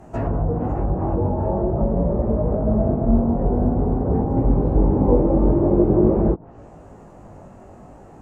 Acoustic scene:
subway